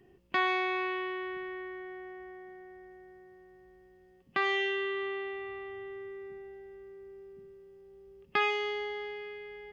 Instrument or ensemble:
electric guitar